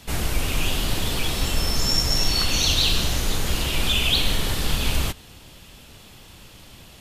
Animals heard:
Black-capped Chickadee, Black-throated Green Warbler, Red-eyed Vireo, Unknown Mammal